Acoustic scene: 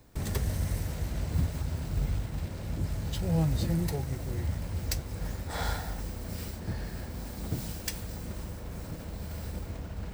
car